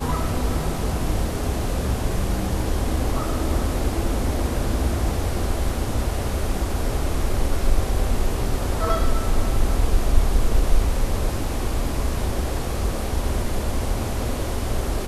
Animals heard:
Canada Goose